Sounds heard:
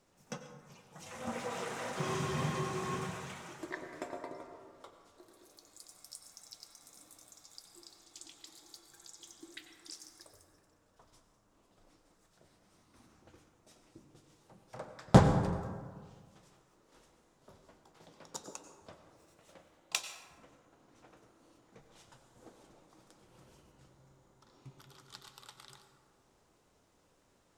door open close, footsteps, keyboard typing, light switch, running water, toilet flushing